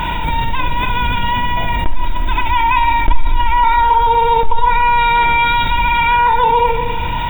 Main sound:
mosquito